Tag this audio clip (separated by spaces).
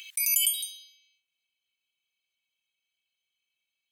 xylophone bells percussion instrument